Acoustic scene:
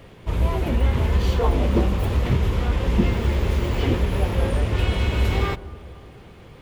bus